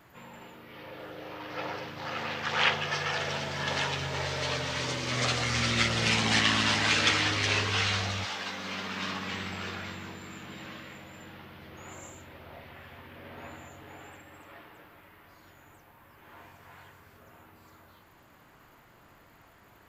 Just some backyard sounds with airplane flying overhead, as heard from my deck outside.
aeroplane, aircraft, airplane, ambient, backyard, bird, birds, chirping, environment, flight, jet, outdoor, outdoors, plane